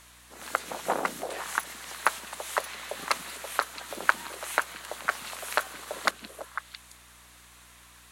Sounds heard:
walk and footsteps